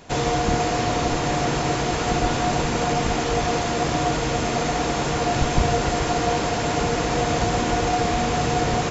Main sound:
fan